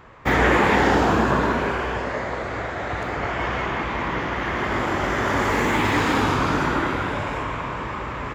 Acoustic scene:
street